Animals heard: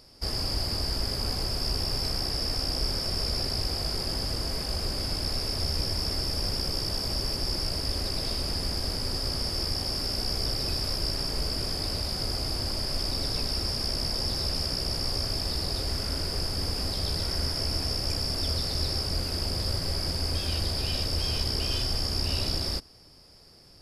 Blue Jay